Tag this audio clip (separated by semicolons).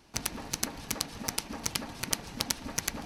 metalwork; power-hammer; machine; quantized; exhaust-vent; work; billeter-klunz; pressure; tools; air; blacksmith; 1bar; labor; motor; crafts; forging; 80bpm